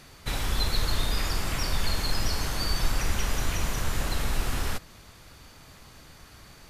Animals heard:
Winter Wren